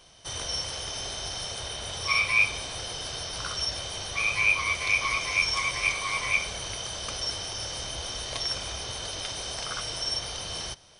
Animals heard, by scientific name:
Boana albomarginata, Phyllomedusa distincta